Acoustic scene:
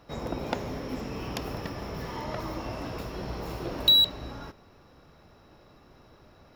subway station